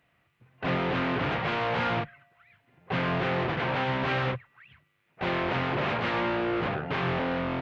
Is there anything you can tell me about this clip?
105-acdc-style-guitar-loop-01
acdc style chord riff progression type? 105bpm
guitar, rock, loop